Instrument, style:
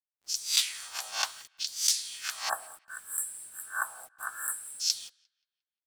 drum kit, rock